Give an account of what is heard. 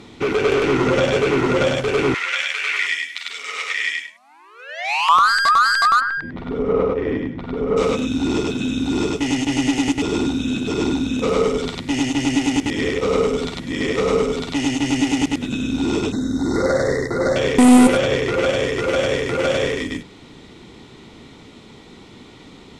Part of robotic music on a nameless bar on a nameless place. Not even Skywalker puts his feet there. Different music, not amusing for humans, but robots seem to have taste for this noise.
robots, songs, androids, music